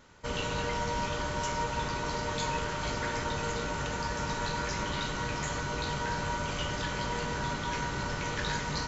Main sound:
pump